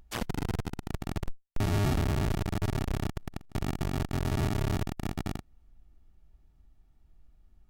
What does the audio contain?
Engine ignition sound from circuit bent toy
bending, circuit, circuitbending